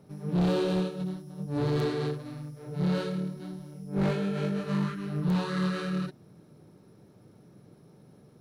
Mouth-organ1
Moth-organ is a forgotten instrument. Sad, because it's amasingly useful, and a professional (which I am not)can create many interesting variations. I play only three tones, but listen, it's a cool little thing.I used the best available: Hohner 'Rheingold'.
modulation, mouth-organ, music